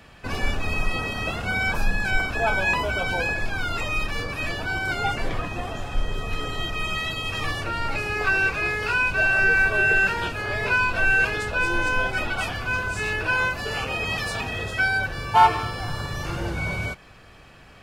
Chinese viola player on the street in North Beach, San Francisco
Francisco, San, viola, China